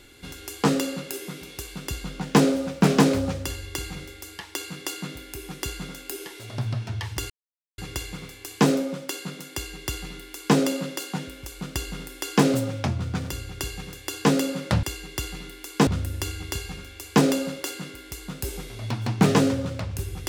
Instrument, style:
drum kit, afrocuban